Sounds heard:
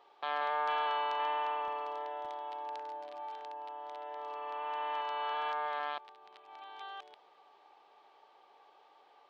guitar, plucked string instrument, musical instrument, music